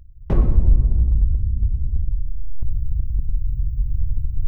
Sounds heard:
boom, explosion